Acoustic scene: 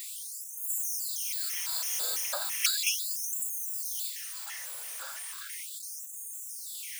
kitchen